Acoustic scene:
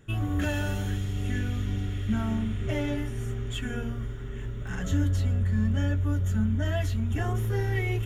car